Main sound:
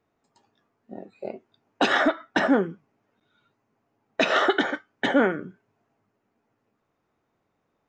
cough